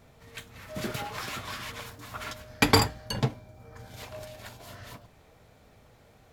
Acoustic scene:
kitchen